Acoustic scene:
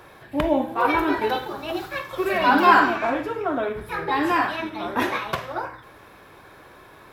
crowded indoor